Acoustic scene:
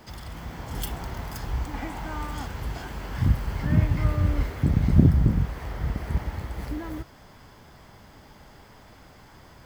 residential area